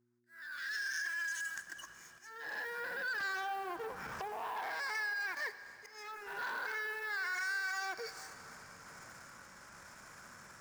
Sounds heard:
crying and sobbing, human voice